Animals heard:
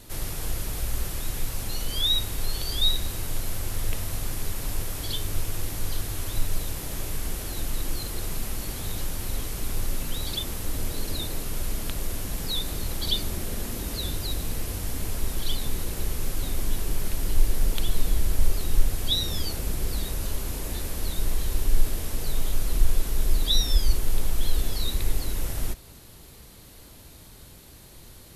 Hawaii Amakihi